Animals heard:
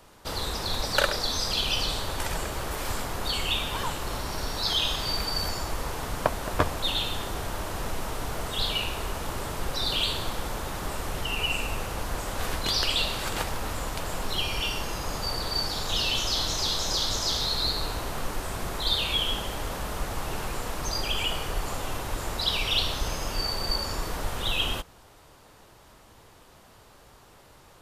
Black-throated Green Warbler, Ovenbird, Red-eyed Vireo